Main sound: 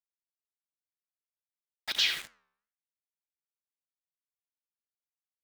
sneeze